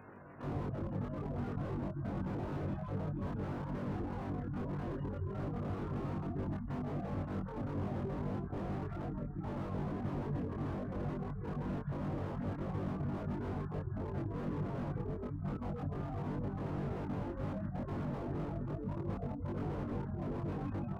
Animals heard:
Red-eyed Vireo